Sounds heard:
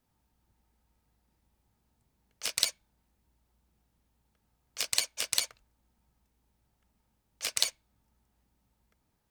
camera, mechanisms